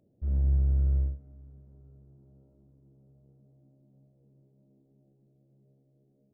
low, decay, pvoc, time-stretch, granular, abletonlive, maxmsp, soundhack
abletonlive, decay, granular, low, maxmsp, pvoc, soundhack, time-stretch